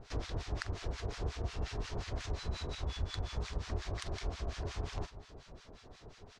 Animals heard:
Black-capped Chickadee